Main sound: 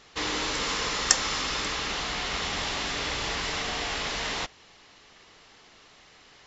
valve